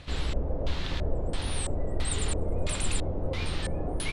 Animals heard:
Yellow-backed Oriole, unidentified bird